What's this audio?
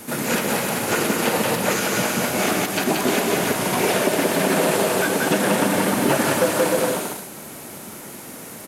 Snow harvesting in Moscow, Russia
cleaning, clean, harvest, snow